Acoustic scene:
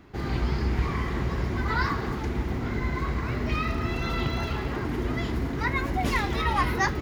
residential area